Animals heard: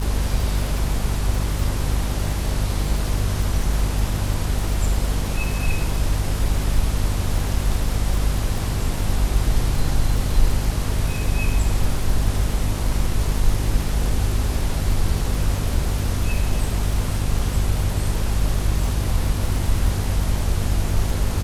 Tufted Titmouse